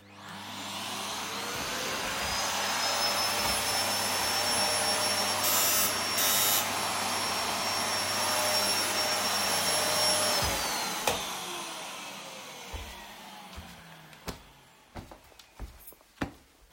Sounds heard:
bell ringing, footsteps, vacuum cleaner